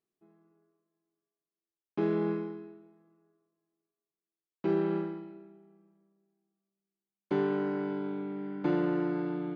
I hope this is usable. Made in FL Studio 12.
Tempo: 90bpm.
hip-hop, piano, 90bpm